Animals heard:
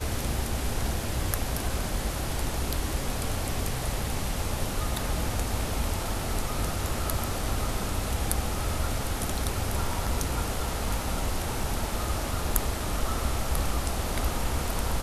Canada Goose